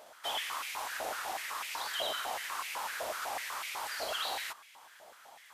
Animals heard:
Red-eyed Vireo